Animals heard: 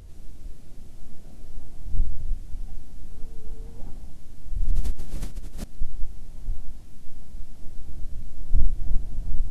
Hawaiian Petrel